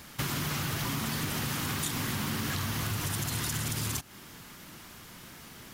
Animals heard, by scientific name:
Gomphocerippus rufus